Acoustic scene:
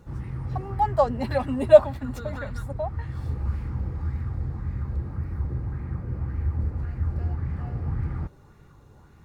car